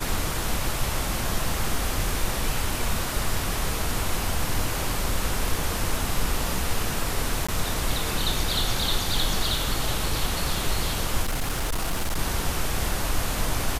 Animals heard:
Ovenbird